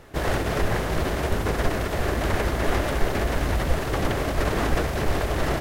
Rain Opening a Car Door - 1
Opening a car door in the rain.
car, close, door, driving, inside, open, outside, rain, road, storm, truck, van